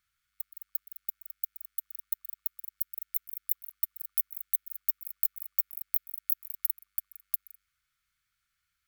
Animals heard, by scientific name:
Barbitistes kaltenbachi